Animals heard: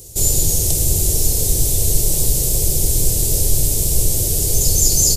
Blackburnian Warbler, Golden-crowned Kinglet